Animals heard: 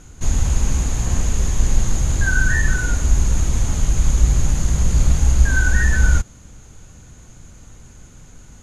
Long-tailed Manakin